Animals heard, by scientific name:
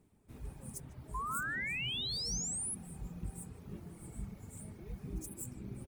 Ephippiger ephippiger